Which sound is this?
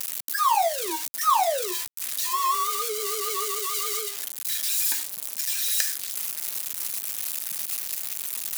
A couple sounds played with a slide whistle.